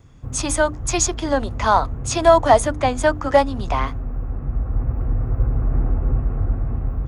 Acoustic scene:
car